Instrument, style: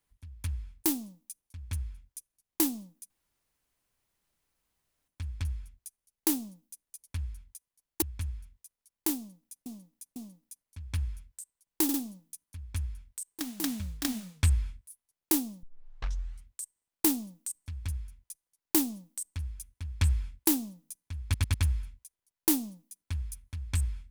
drum kit, rock